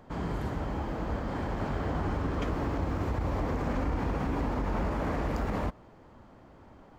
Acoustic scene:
street